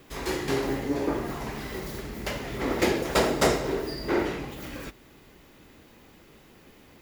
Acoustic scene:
restaurant